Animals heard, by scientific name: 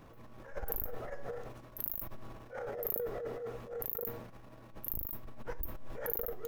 Ancistrura nigrovittata